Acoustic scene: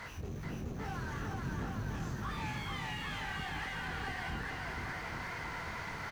park